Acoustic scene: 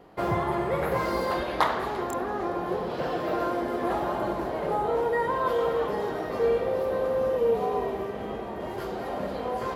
crowded indoor